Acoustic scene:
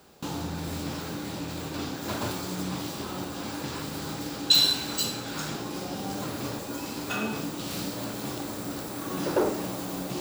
restaurant